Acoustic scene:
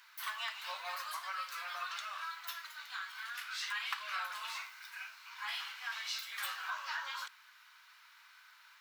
restaurant